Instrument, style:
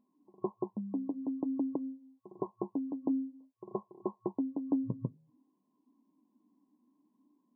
drum kit, neworleans